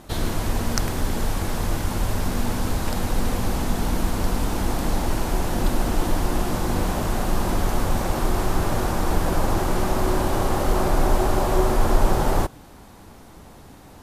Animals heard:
Ovenbird